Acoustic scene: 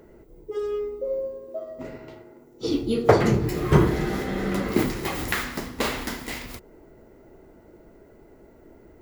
elevator